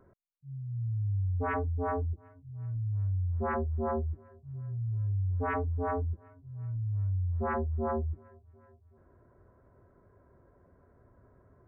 similar to sytrus1 but it has a tune
deep, digital, electronic, experimental, fx, horror, sample, sound-effect, space